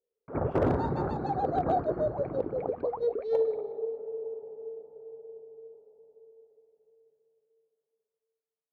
This is my Wife doing her best WITCHY laugh for Halloween, along with a clap of thunder and a boiling witches brew.